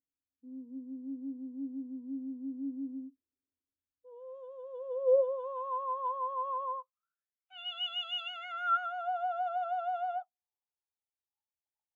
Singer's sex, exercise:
female, long tones